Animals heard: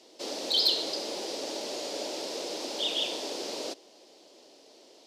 Red-eyed Vireo